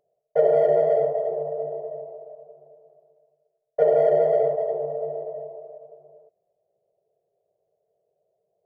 sonar submarine radar deepsea hydrogen skyline com
Quicker sonar pings with a shorter decay.
Made in FL Studio 10
aquatic, deep-sea, depth, navy, ping, sea, sonar, sub, submarine, underwater